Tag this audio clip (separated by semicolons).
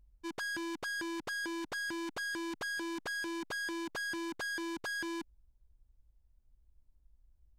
alarm; danger; fictional; indication; indicator; science-fiction; scifi; synthesized; synthesizer; target; targeted; warning